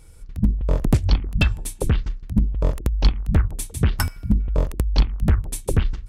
slugs on the train
machines, industrial, techno, minimal